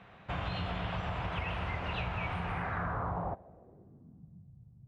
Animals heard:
Gray Catbird